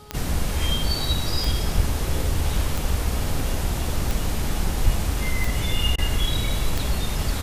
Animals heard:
Hermit Thrush, Winter Wren